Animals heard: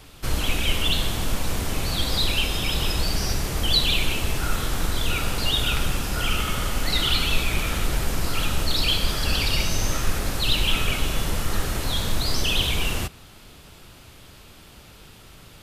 American Crow, Black-throated Blue Warbler, Black-throated Green Warbler, Eastern Wood pewee, Red-eyed Vireo